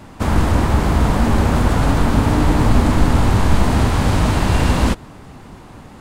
Small yard evening atmosphere in the center of city. Rumble of city. Tall trees. Wind in the upper branches of tree. Noise of leaves. At the end of record some leaves have fallen.
Recorded 2012-09-28 09:15 pm.
XY-stereo, Tascam DR-40